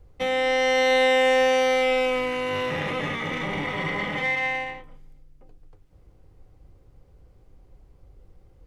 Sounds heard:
bowed string instrument, musical instrument, music